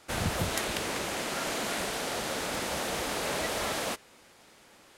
Waves - Beach sounds
Daytime scene at Pacific Beach in California. Waves predominate, but occasional chatter can be heard in background. Recorded September 8, 2016 with ZOOM iQ5 mic on iPhone.